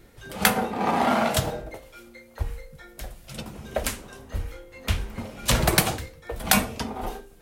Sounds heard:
footsteps, phone ringing, wardrobe drawer open close